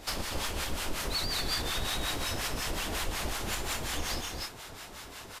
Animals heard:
Brown Creeper, Eastern Wood pewee, Red-eyed Vireo